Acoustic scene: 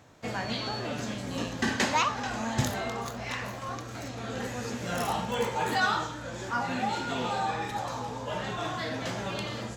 cafe